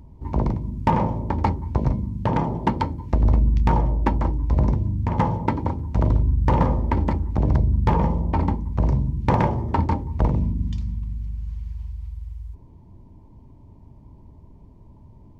beat variations, three drums, own designs
prototypes, drum, experimental, music